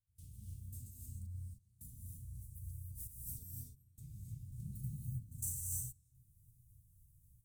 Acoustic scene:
restaurant